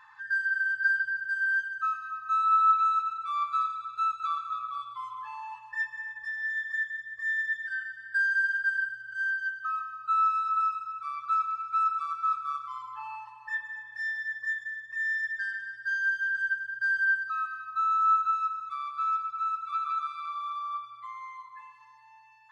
Fairy creepy sound
I made this by playing a piccolino recorder and then adding reverb to it. There was a loop ready-made in garage-band that I used as a model but then changed it because I didn't want it to loop. I added flourishes so that it ends. This is the intro for an audio book I am recording but since I created the sound, I can share it. I would be happy if anyone else wanted to use it.
creepy, curious, eerie, Fairy, haunted, spooky, weird, wondering